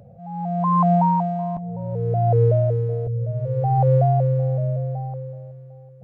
Sine Melody
Simple Melody made with VSTi. cheers :)
delay, soft, melodic, 80, sinewave, bpm, synth